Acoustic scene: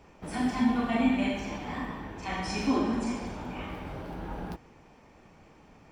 subway station